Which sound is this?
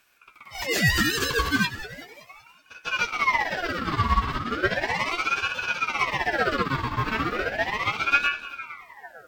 violin frightened2
noise, non-vibrato, se, strange, string-instrument, violin